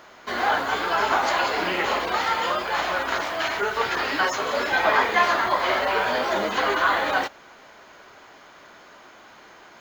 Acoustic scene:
crowded indoor